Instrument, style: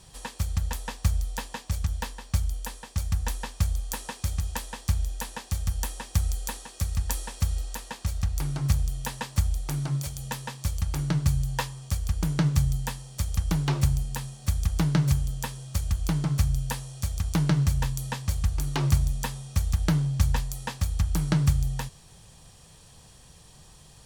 drum kit, afrobeat